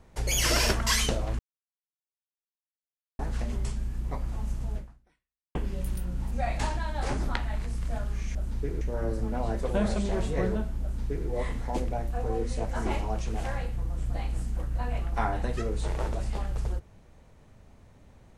office ambience long
Sounds of a small office recorded with Olympus DS-40 with Sony ECMDS70P.
field-recording, office